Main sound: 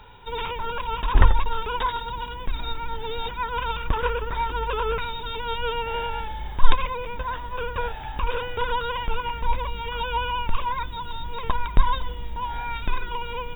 mosquito